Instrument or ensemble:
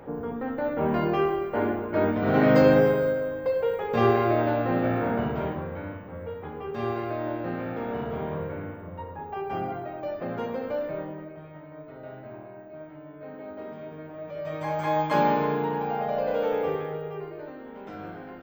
solo piano